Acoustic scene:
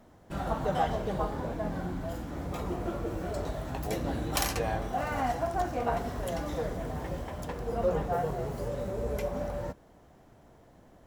restaurant